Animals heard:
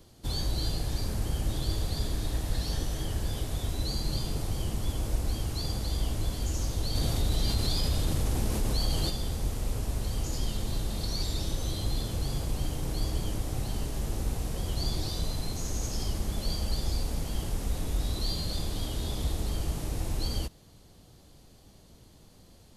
American Goldfinch, Black-capped Chickadee, Eastern Wood-Pewee